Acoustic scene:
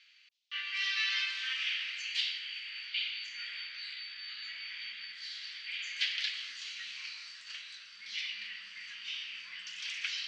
subway station